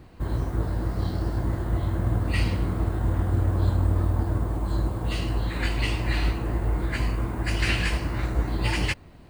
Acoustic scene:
park